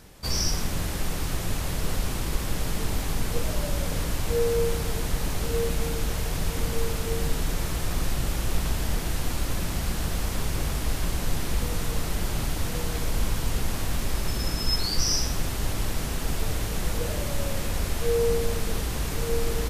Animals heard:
Black-throated Green Warbler, Mourning Dove